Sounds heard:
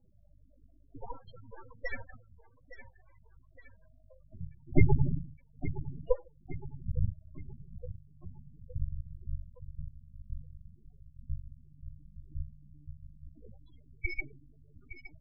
cutlery dishes, footsteps, light switch, wardrobe drawer open close